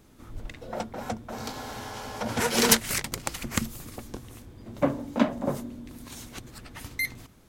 Recording of library books being checked-in and the hold receipt being printed. Some sound of books being de-sensitized. Recored on Zoom H2.